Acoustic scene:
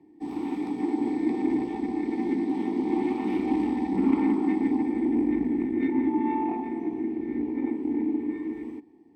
elevator